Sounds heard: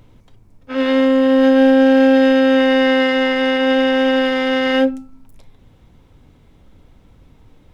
bowed string instrument, musical instrument, music